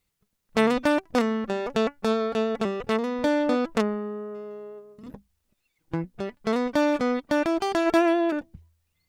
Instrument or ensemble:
acoustic guitar